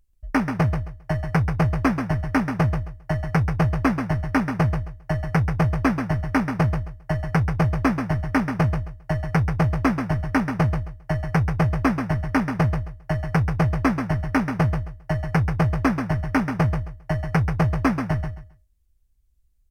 8 bit game loop 007 only drums long 120 bpm
120, 8, 8-bit, 8bit, 8bitmusic, 8-bits, bass, beat, bit, bpm, drum, electro, electronic, free, game, gameboy, gameloop, gamemusic, josepres, loop, loops, mario, music, nintendo, sega, synth